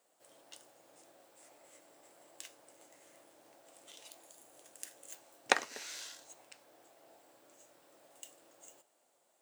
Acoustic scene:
kitchen